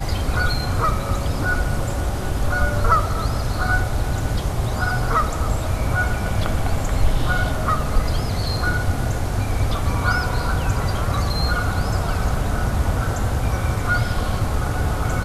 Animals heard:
Canada Goose, Eastern Phoebe, Rusty Blackbird, unidentified bird